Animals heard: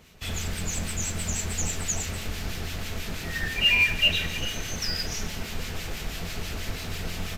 Black-and-white Warbler, Black-throated Green Warbler, Hermit Thrush